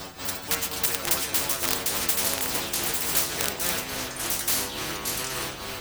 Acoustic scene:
restaurant